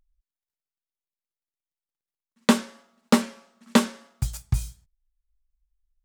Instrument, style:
drum kit, funk